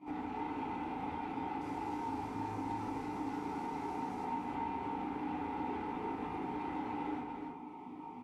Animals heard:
Song Sparrow